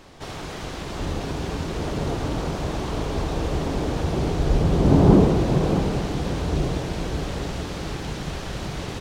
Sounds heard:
thunder, rain, water, thunderstorm